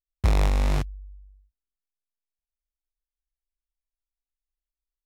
GNP Bass Drum - Robot Violation
Gabber-like kick drum with an almost siren-like sound.
kick, gnp, single-hit, hardcore, drum, gabber, powernoise